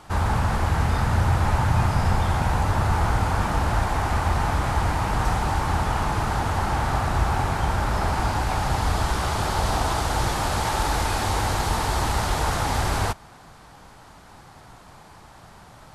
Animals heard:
Gray Catbird